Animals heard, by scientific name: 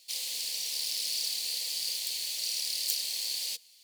Nemobius sylvestris